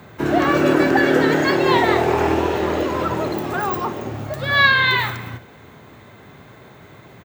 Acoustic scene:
residential area